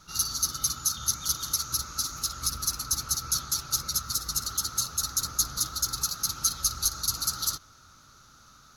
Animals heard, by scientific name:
Magicicada septendecula